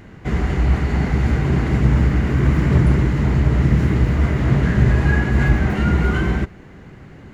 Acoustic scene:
subway